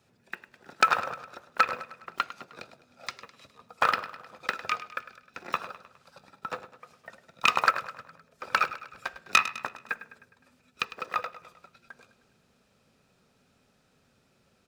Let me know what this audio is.
Wooden Blocks
There were loose wooden floorboards so I wondered what sound they would make when banged together
Recorded on the Zoom H6